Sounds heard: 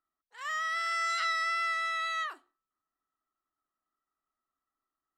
screaming, human voice